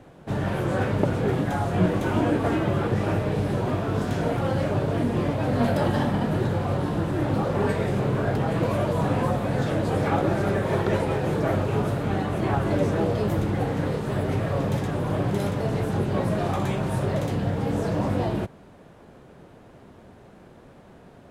130215 - AMB INT - Peckham Pub
Recording made on 15th feb 2013, with Zoom H4n X/y 120º integrated mics.
Hi-pass filtered @ 80Hz. No more processing
Interior of a Pub on Peckham
pub, ambience, crowd, london